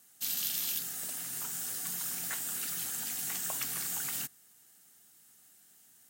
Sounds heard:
running water